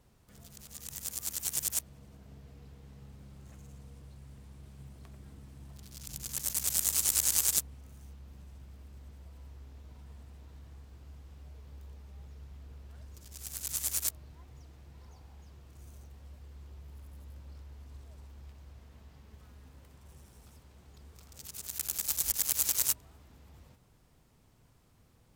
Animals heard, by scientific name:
Pseudochorthippus parallelus